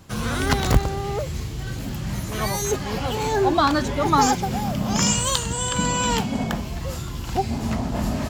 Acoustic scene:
restaurant